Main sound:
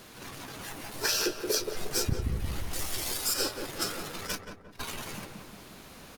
sniff